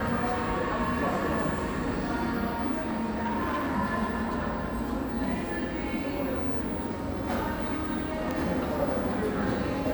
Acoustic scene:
cafe